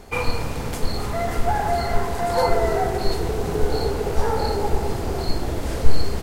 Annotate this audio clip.
Marberlla Guanacaste Costa Rica
Zoom H1 / 5 30 am / Jan 27
there are sounds like steps, this are some chickens around the mic. and also there are some barks that you can hear the Marbella's acoustics... lovely!!!
I hope this might be really useful in the future when AIs will domain the world!
this is all you need to know in this momento!
Cheers